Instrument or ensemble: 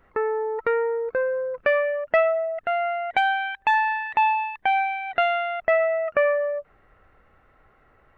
electric guitar